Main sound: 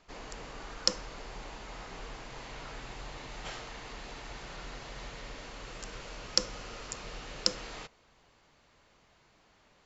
valve